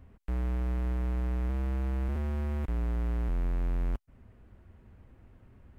Target Lock 100 bpm beep
A target lock beep (in my mind similar to the beeps heard in the Death Star strategy session in Star Wars) playing at 100 BPM.
beep, HUD, laser, Lock, Sci-fi, ship, space, star, Target, Urgent, wars